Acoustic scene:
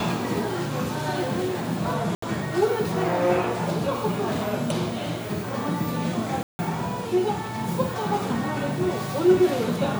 crowded indoor